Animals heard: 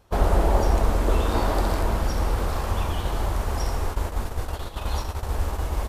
Red-eyed Vireo